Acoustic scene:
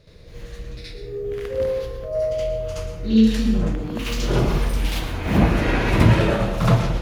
elevator